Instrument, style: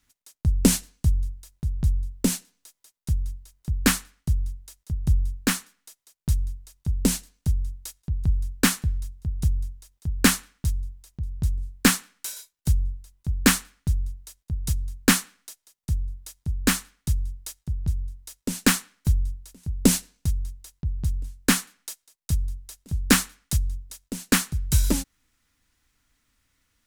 drum kit, hiphop